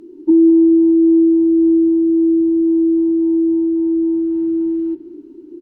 mono bell -10 E 16sec
Semi tuned bell tones. All tones are derived from one bell.